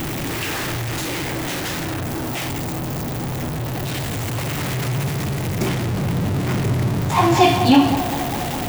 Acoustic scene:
elevator